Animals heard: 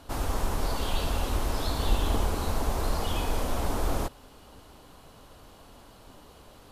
Red-eyed Vireo